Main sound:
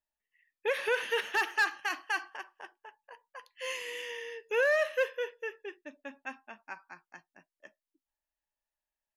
laughter